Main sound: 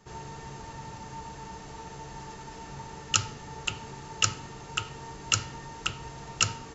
valve